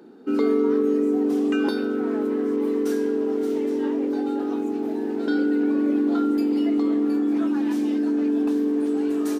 chimes crowd noise
Recorded at a renaissance fair. Chimes and crowd noise in background.